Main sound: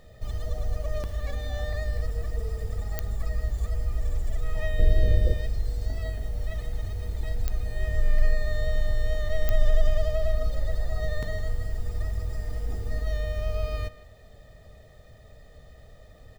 mosquito